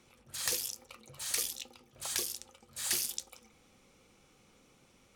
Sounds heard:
water tap and faucet, domestic sounds and home sounds